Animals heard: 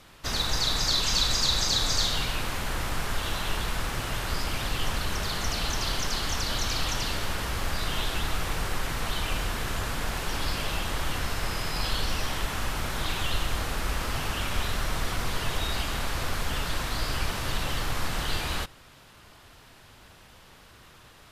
Black-throated Green Warbler, Ovenbird, Red-eyed Vireo